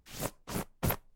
Cloth, Bedding, brush, sweep, back and forth-007
The sound of a hand brushing back and forth on a sheet or blanket
bedding, brush, cloth, sweep